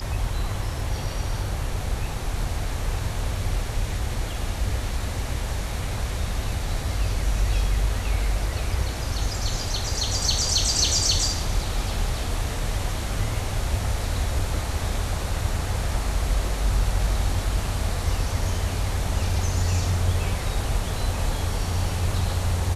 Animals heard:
Chestnut-sided Warbler, Eastern Towhee, Northern Cardinal, Ovenbird